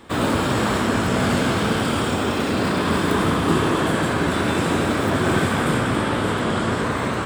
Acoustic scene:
street